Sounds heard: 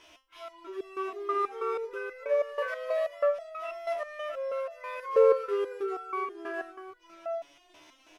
wind instrument and woodwind instrument, musical instrument, music